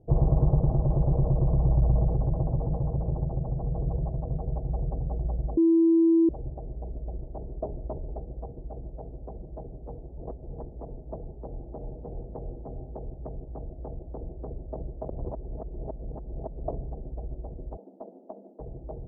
sound of an old Eicher tractor
the model is ED 13/Ie (a) from 1957
one cylinder diesel engine
air cooled
10 kW
1,29 litre engine displacement
recorded in a barn
sound-museum, machine, tractor, field-recording, Eicher, engine